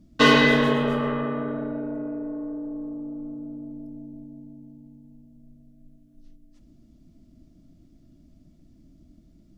A large metal pot held by hand is struck on the bottom, producing a noisy gong-like attack without the pot's deeper resonance in the tail of the sound.(Recorded with a stereo pair of AKG C414 XLII microphones)